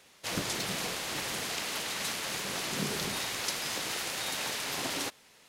hailstorm 3min
light hail storm in fort collins colorado